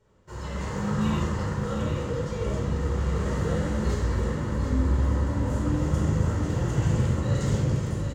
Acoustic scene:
bus